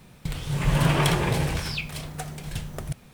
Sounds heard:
sliding door, door, domestic sounds and home sounds